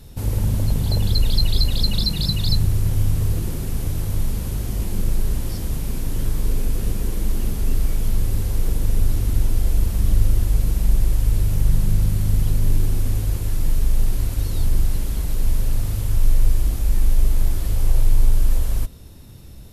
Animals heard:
Hawaii Amakihi